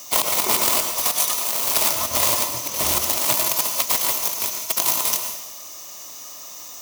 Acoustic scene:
kitchen